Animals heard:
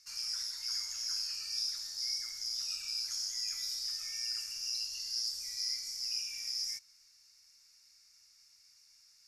Hauxwell's Thrush, Little Tinamou, Thrush-like Wren